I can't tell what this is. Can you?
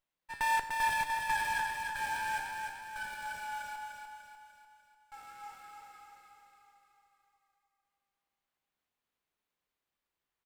Metallic Bird Sweep
effect, fx, riser, rising, sound-effect, sweep, sweeper, sweeping